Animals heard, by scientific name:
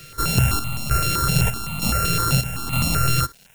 Poecilimon luschani